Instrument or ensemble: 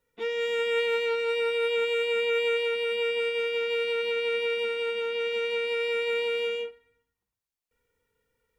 viola